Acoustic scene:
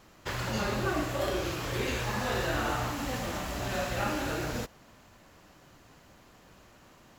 restaurant